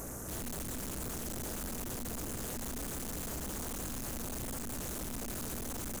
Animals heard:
Black-throated Green Warbler, Scarlet Tanager